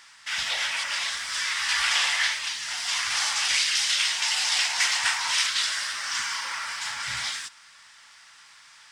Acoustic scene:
restroom